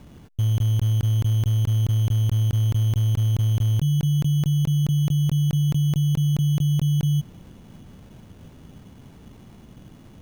A plucked string synth timbre which sounds like a bass drum and synth bass playing together arranged in the most simple of patterns. This was made with CSound, using its 'pluck' opcode.